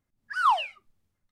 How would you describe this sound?
Slide Whistle, Descending, A
Raw audio of a plastic slide whistle descending in pitch. The whistle was about 30cm away from the recorder.
An example of how you might credit is by putting this in the description/credits:
The sound was recorded using a "H1 Zoom recorder" on 17th September 2017.
whistle, comical